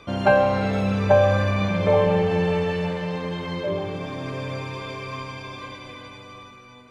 Emotional Orchestra (Korean Drama)
Genre: Drama, Emotional, Romance.
Track: 72/100
Orchestra Based Music
Romance, Film, Drama, Orchestra, Background, Music, Emotional